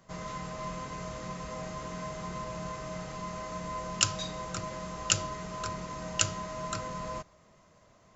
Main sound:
valve